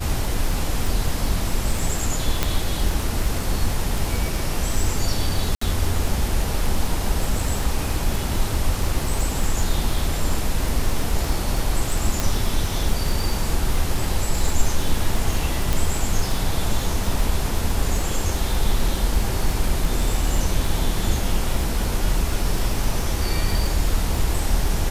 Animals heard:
Black-capped Chickadee, Black-throated Green Warbler, Red-breasted Nuthatch